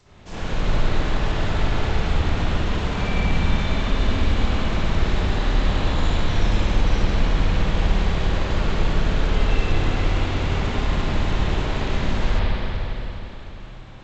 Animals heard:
Brown Creeper, Hermit Thrush, Ovenbird